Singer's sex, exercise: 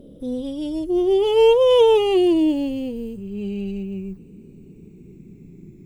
male, scales